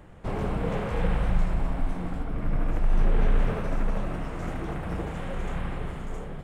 09 - FINAL combo (06, 07, 08)
8th step of sound design in Ableton. It's the three previous samples recorded together
sfx, strange, sound-design, weird, freaky, sounddesign